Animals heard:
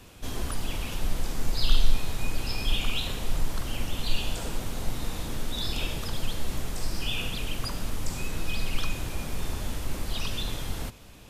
Eastern Wood pewee, Hairy Woodpecker, Red-eyed Vireo, Tufted Titmouse